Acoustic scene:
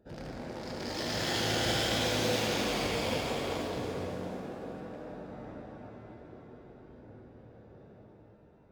residential area